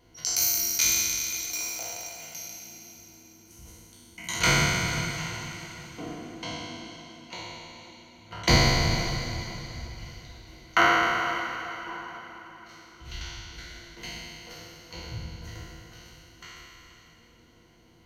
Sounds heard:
door open close, footsteps, keychain